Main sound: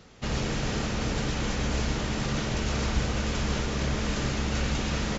fan